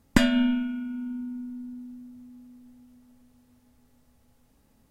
Hitting a large pot lid
bang, kitchen, lid, metal